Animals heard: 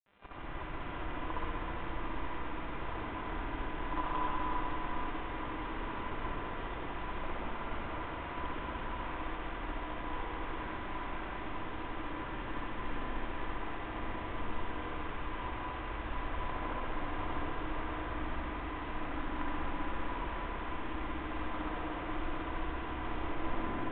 Blackburnian Warbler